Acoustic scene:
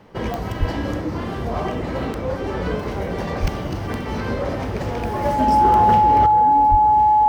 subway station